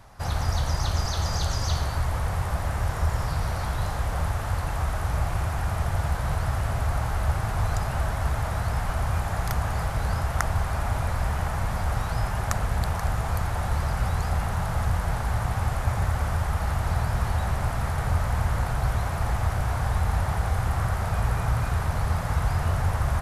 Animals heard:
Ovenbird